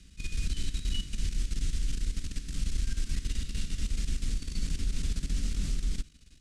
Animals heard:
Hermit Thrush, Red-winged Blackbird